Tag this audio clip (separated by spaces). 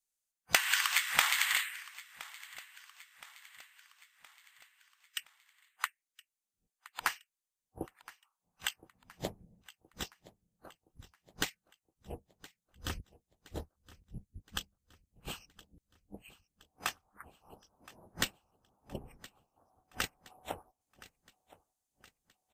climb crutch stairs step walk walking